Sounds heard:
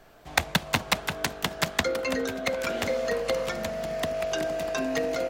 coffee machine, keyboard typing, phone ringing